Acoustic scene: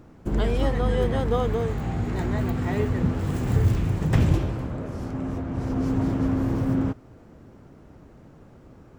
bus